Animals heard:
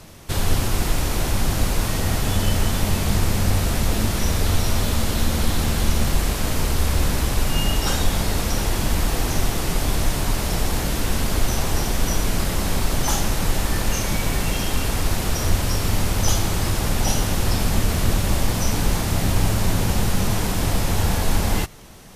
Hermit Thrush, Ovenbird, Red Squirrel